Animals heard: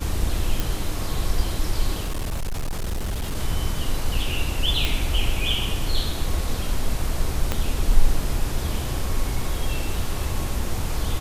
Hermit Thrush, Red-eyed Vireo, Scarlet Tanager